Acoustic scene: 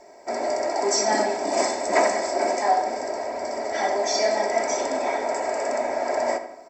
bus